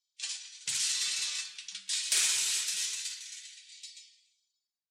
iron wicket2
another sound similar to a metal wicket
metal, wicket